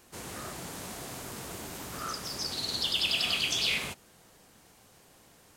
20190626.still.forest.099
Starts with callings from a common chaffinch, crow squawking, murmur of leaves, and some insects. EM172 Matched Stereo Pair (Clippy XLR, by FEL Communications Ltd) into Sound Devices Mixpre-3. Recorded near El Roblón de Estalaya, a remarkably old Oak in N Spain (Palencia province)
birds, nature